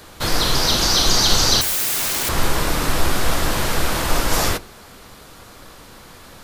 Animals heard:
Ovenbird